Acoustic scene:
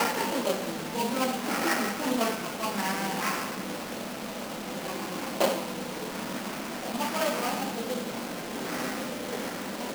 restaurant